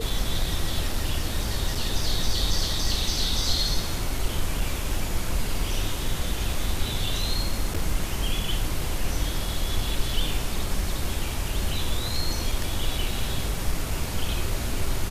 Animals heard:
Black-capped Chickadee, Eastern Wood pewee, Ovenbird, Red-eyed Vireo